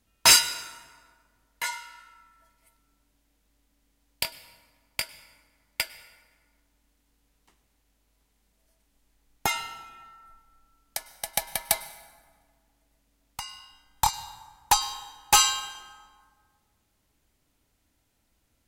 MR Pan and Pots
Several hits on pans and pots with spoons, fingers, hand, head and on each other.
Nice for percussions.
kitchen, pan, pot, spoon